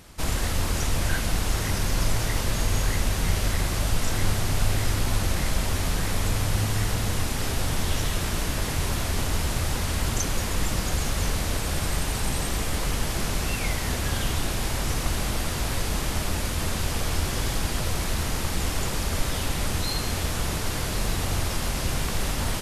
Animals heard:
Keel-billed Toucan